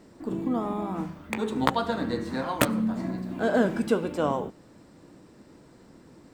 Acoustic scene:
cafe